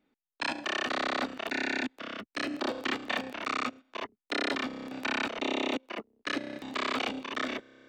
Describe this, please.
FX made in Ableton Live
glitch, crackling, fx